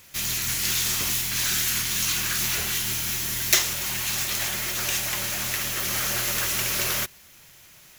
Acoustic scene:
restroom